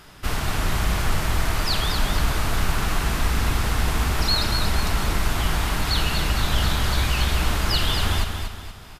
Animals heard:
Blue-headed Vireo, Ovenbird, Scarlet Tanager